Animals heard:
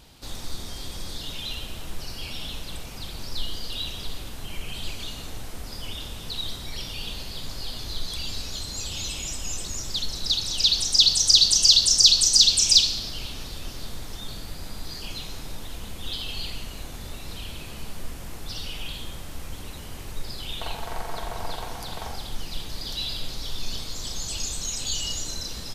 Black-and-white Warbler, Blue-headed Vireo, Eastern Wood pewee, Hairy Woodpecker, Ovenbird, Red-eyed Vireo, Tennessee Warbler, Winter Wren, Wood Thrush